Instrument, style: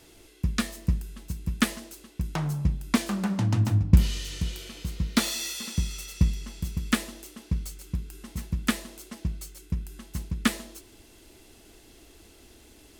drum kit, rock